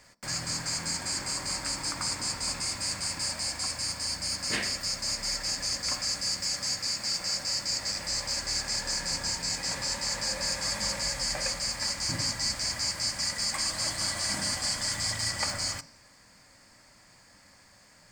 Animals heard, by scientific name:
Cicada orni